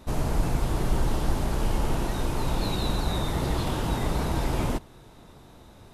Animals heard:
Red-winged Blackbird